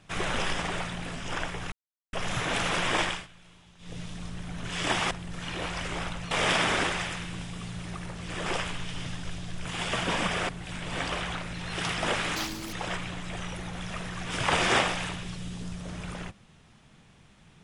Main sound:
waves